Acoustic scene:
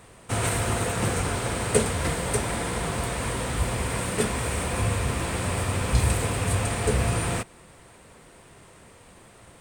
subway